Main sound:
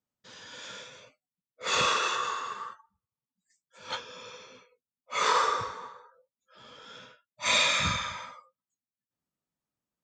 sigh